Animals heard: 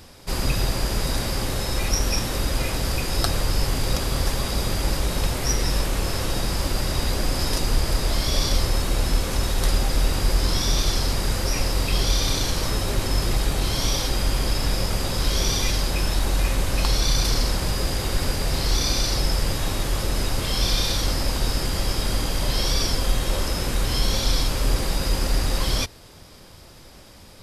unidentified bird